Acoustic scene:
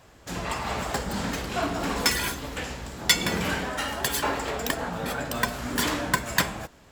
restaurant